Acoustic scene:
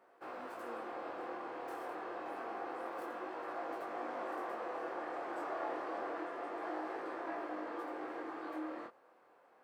subway